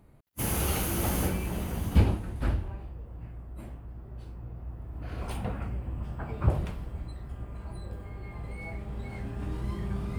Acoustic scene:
subway